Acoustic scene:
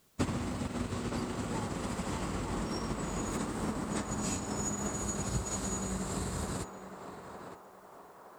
street